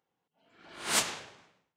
simple whoosh 001
Simple designed whoosh
Sweep, transition, Whoosh